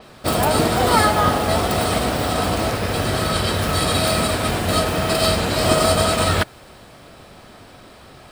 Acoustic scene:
residential area